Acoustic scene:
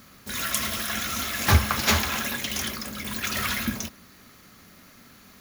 kitchen